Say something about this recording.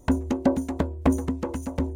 tambour djembe in french, recording for training rhythmic sample base music.